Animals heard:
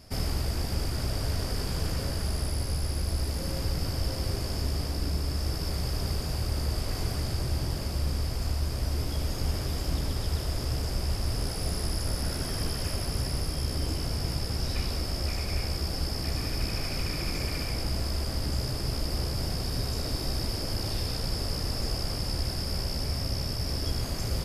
Red-bellied Woodpecker